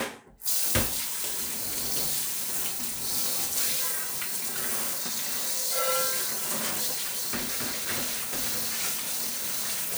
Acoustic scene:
kitchen